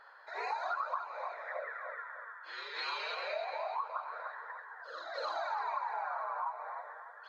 a lo fi aural interpretation of an alien landscape.....circa 1950.
sci-fi, alien-landscape, b-movie, 50s, alien-effects, spaceship, alien-fx